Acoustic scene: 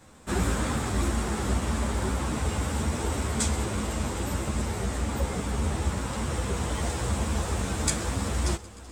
street